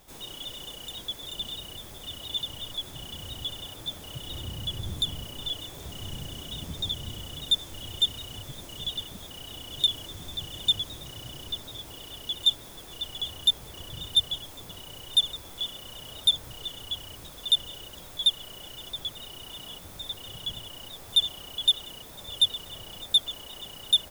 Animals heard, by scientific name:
Eugryllodes pipiens